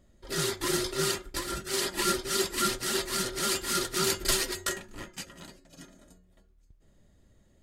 A hacksaw saws metal.